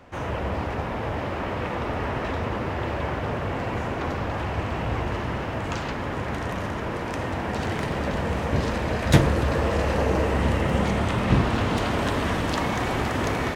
I recorded a parking lot during the holiday timeframe. Cars passing, traffic, crowds, etc.